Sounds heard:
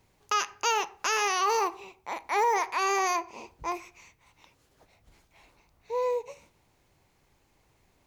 speech, human voice